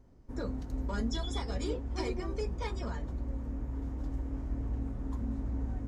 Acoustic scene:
bus